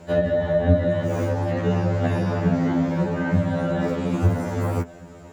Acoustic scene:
restaurant